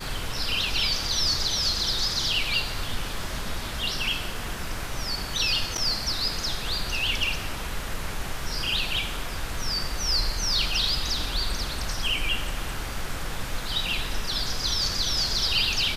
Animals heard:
Louisiana Waterthrush, Ovenbird, Red-eyed Vireo